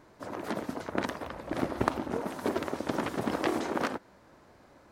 flag flaps back and forth between 2 flags in high wind on mountain good crisp fabric detail
2, back, between, crisp, fabric, flag, flags, flaps, forth, high, mountain, wind